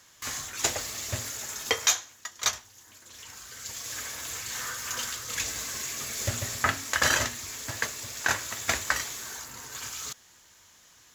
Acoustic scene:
kitchen